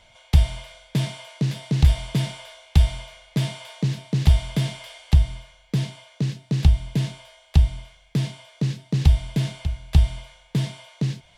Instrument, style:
drum kit, rock